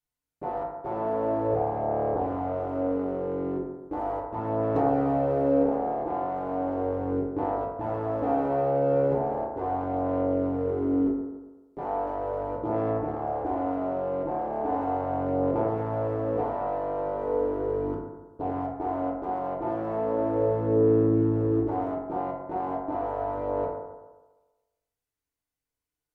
Cool Bass
Some bass phrases made in daHornet using the preset Low and Lower. The rhythm may be a bit choppy in some parts because of freestyling.
bass, buzz, club, deep, dub, electro, scratchy